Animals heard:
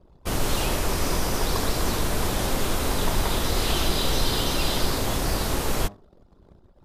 Chestnut-sided Warbler, Ovenbird